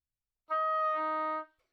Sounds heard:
wind instrument and woodwind instrument, musical instrument, music